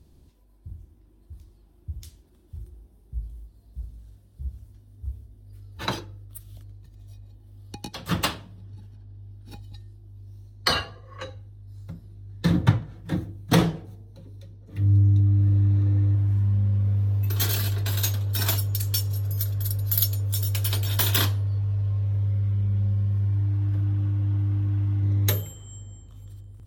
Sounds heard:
cutlery dishes, footsteps, microwave